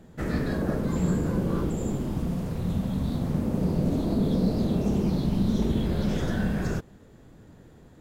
birds chirping and chickens and roosters cackling and crowing and an airplane passing overhead. recorded in pacifica california.